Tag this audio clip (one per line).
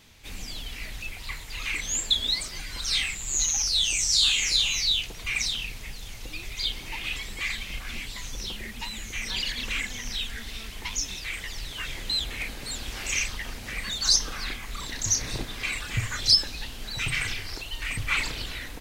ambiance
autumn
birds
nature
pond